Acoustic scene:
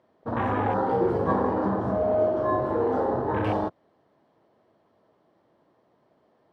crowded indoor